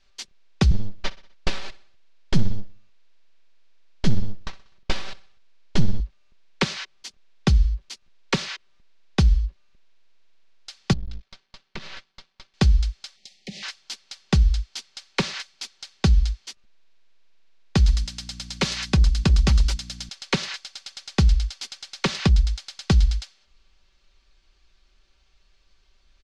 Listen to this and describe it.
140 BPM Basic Dubstep Drum Beat
This is a basic dubstep beat. It was done in Reason 7. It is useful in that it shows you a good way to construct a beat. It consists of four 4-bar measures, each progressing from the previous. In this way, you can see how to write a good beat, by starting off simple and building from there. Traditional dubstep drums are very spare and sporadic with the use of symbols. I never liked drum beats until I heard dubstep !
Dubstep-Drums, 140, Drum-Groove, Drum-Beat, Drums